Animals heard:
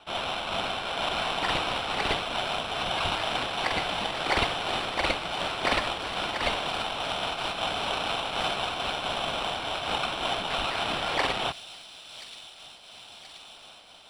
Cabanis's Wren